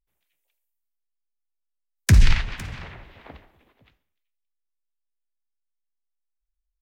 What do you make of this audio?
Rifle Gunshot Tail
bang, fire, firing, gun, gunshot, rifle, shoot, shooting, shot, tail, weapon